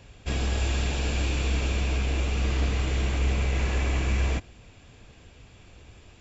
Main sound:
fan